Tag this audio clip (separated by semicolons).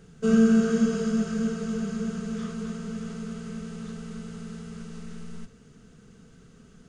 sfx; eerie; scary; voice; sticks; voices; creepy; spooky; death; sound; effects